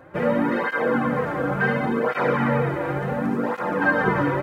new years eve churchbells+fireworks at midnight+people+atmospheric sounds outdoors 001
new years eve outdoors at midnight: church bells, fireworks, people
ambiance, ambience, ambient, atmo, atmos, atmosphere, background, background-sound, bells, church, field-recording, fireworks, midnight, new-years-eve, outdoor, outdoors, people, ringing, soundscape